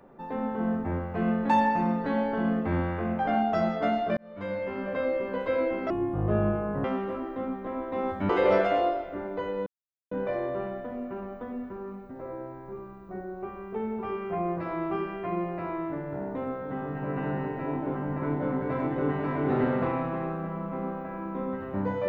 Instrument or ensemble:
solo piano